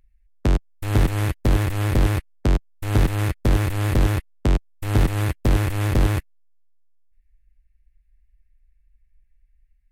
Electro Síncopa media
Ritmo métrica binaria de 4 pulsos y 4 compases. El sonido agudo marca la síncopa.
Síncopa --> 3
Binary metric rhythm of 4 pulses and 4 compasses. The high sound marks the syncopation.
Syncope --> 3